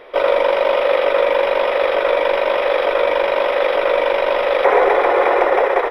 TRACTOR START
Old agriculture engine recoded with zoom
engine, tractor, sound-museum, machine, motor, old